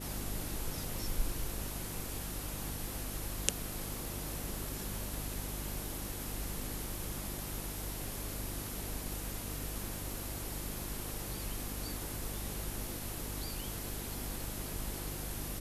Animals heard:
Hawaii Amakihi